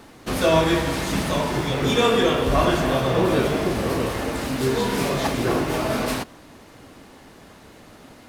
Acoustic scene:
cafe